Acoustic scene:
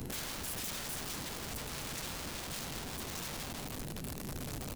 car